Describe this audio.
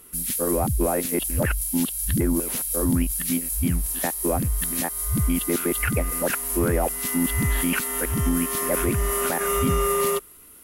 Loop 3- BrainFluid
percussion-loop, beat, rhythm, loop